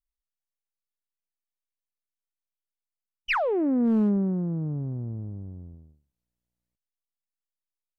As already stated, he term, "Pyew!" does not refer to a funky smell. Think of it as the sound Bernadette (from Big Bang Theory) makes when she's playing video games and trying to phonetically approximate the single shot of a ray gun or laser weapon. This file contains a whopping 17 different individual sounds each separated by 3 seconds of silence, and each with a different lengths and sonic qualities. Everything you need to go totally Pyew-wild!
Every effort has been made to eliminate/reduce hum and distortion (unless intentionally noted).